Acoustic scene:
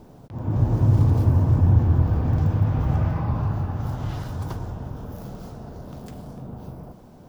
car